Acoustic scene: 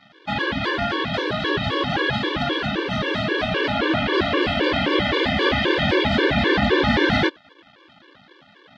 street